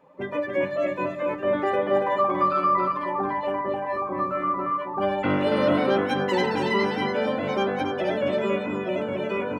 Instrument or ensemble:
accompanied violin